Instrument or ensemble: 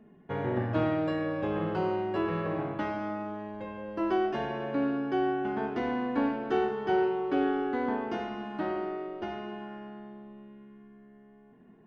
solo piano